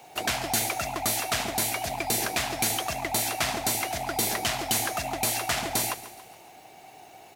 115 BPM STAB LOOP 11 mastered 16 bit
I have been creative with some samples I uploaded earlier. I took the 'STAB PACK 01' samples and loaded them into Battery 2 for some mangling. Afterwards I programmed some loops with these sounds within Cubase SX. I also added some more regular electronic drumsounds from the Micro Tonic VSTi.
Lot's of different plugins were used to change the sound in various
directions. Mastering was done in Wavelab using plugins from my TC
Powercore and Elemental Audio. All loops are 4 measures in 4/4 long and
have 115 bpm as tempo.
This is loop 11 of 33 with a dance groove in it and a high frequency experimental sound.
115bpm, dance, drumloop, electronic, loop, weird